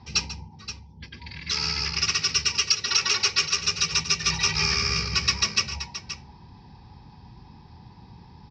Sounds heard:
bird vocalization and bird call and bird song, bird, wild animals, animal